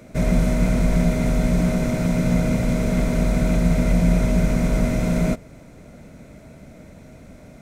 Electricity generator loop
a looped recording of an electric junction box at the end of the street - it sounds similar to the noise i would expect to hear in an electricity substation or power plant.